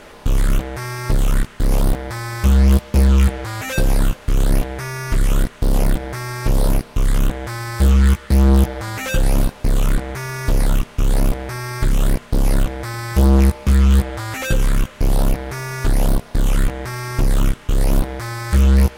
Square hard bass =D distortion here works very well.
weird, bass, distortion, square